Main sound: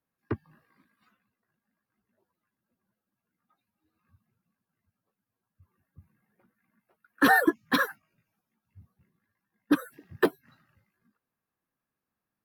cough